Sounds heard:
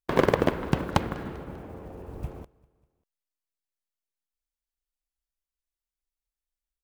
fireworks, explosion